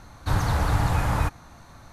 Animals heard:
Swamp Sparrow, Tufted Titmouse